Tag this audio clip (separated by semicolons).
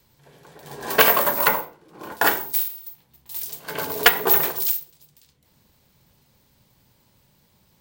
carol; chain; christmas; dragging; dropping; rattling; xmas